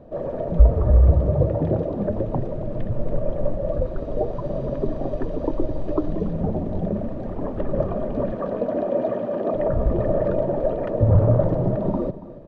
I used several Freesounder's fab files to create this one:
274491__timsc__under-water-sounds-while-scuba-diving
147187__hampusnoren__under-water-bubbling
147182__hampusnoren__under-water-splash-7